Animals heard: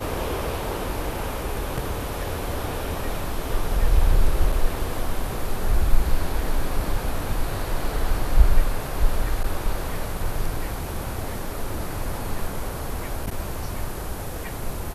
Erckel's Francolin, Hawaii Amakihi